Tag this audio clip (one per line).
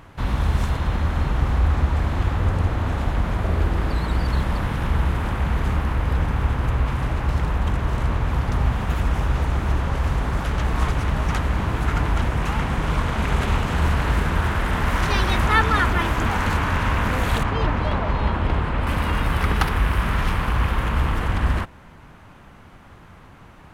children
moscow
street
traffic